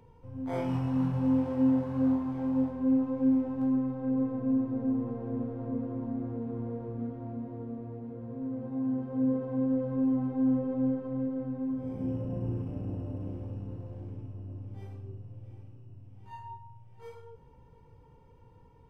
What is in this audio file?
Smooth, flowing synth pad sound.